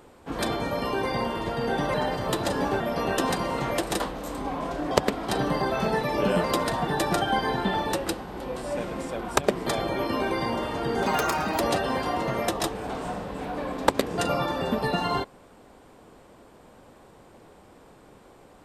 Slot machine noises, clicking, spinning wheel, two guys in background talking, background music,